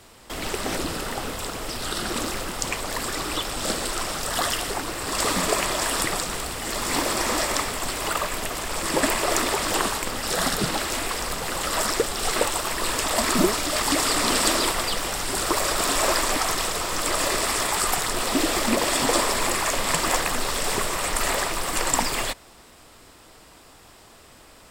Tiny waves lapping #3
Small waves lapping on shore, Lake Pedder. Recorded 20 March 2019 with Marantz PMD661 internal mic in stereo.